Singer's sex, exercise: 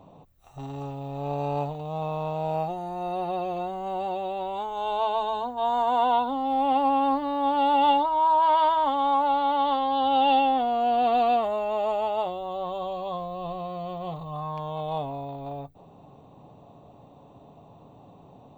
male, scales